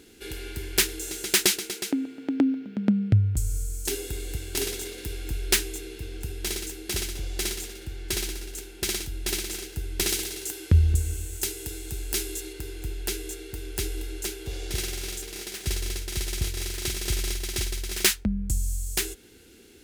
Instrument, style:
drum kit, latin